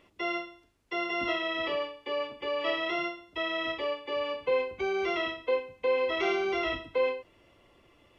Creepy walking music
I can assure you this is original because I don't know even know how to read or play music.
This is an original track that has been made for our upcoming film. I put my cheap keyboard on the organ setting and played with it until I heard something that almost sounded intentional. More importantly, if you do use it, I would love to see what you use it for it. Please drop a link :)
Cathedral, iphone, keyboard, Organ, Music